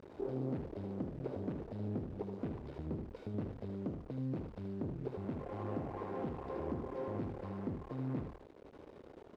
trippy bgloop
A trippy ambient background stereo loop
loop, trippy, background, beat, ambient